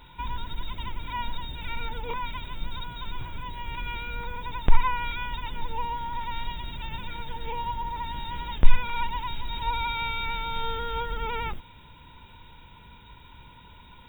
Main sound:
mosquito